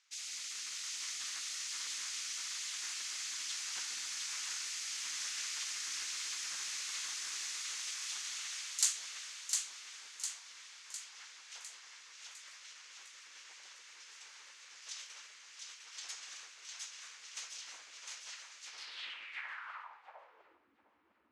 tambour passenger wagon 20130329 4
Sound in the tambour of passenger wagon.
Recorded: 29-03-2013.